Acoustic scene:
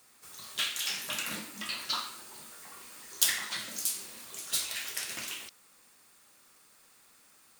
restroom